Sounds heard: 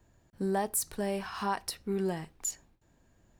female speech and woman speaking, speech, human voice